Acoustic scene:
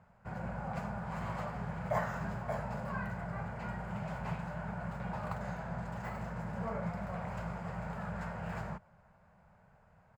cafe